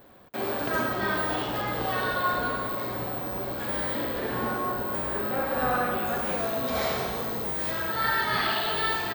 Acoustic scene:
cafe